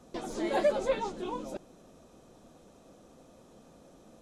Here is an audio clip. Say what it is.
p1 11 gibber meisje
Sound belongs to a sample pack of several human produced sounds that I mixed into a "song".
voice, gibber, mixinghumans, mixing-humans, gibberish, sound-painting